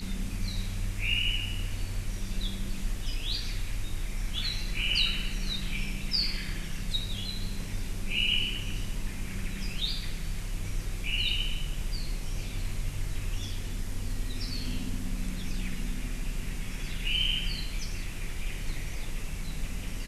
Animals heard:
Apapane, Iiwi, Omao